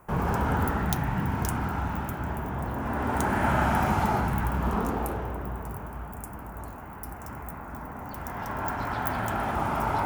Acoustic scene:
street